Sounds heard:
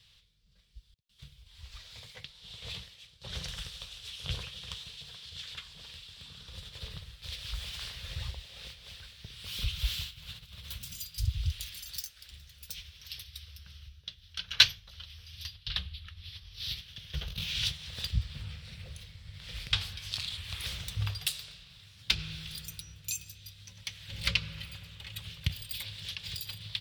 door open close, keychain